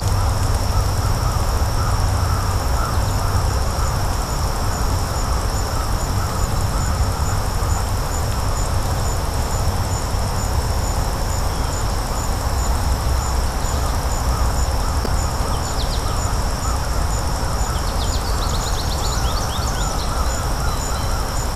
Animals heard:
American Crow, American Goldfinch